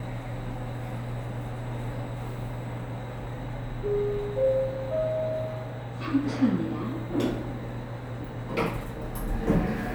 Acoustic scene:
elevator